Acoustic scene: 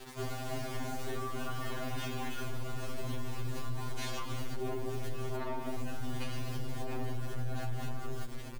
cafe